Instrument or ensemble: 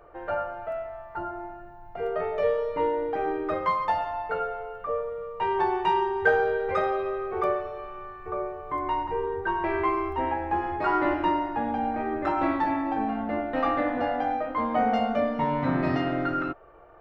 solo piano